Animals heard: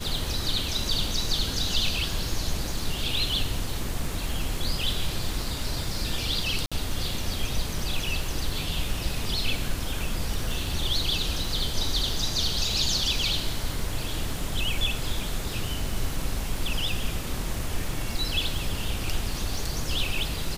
Chestnut-sided Warbler, Ovenbird, Red-eyed Vireo